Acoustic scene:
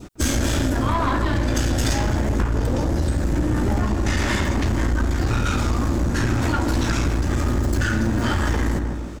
restaurant